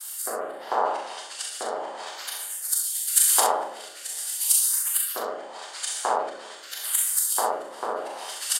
produced in reason as a loop for getting my timing on a certain track in pro tools.........
very dark when played by itself, tekstep, darkstep
bass, hard, tekstep, loops, drum, dark, jungle, loop